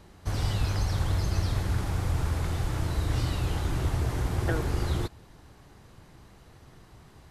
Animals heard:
Common Yellowthroat, Gray Catbird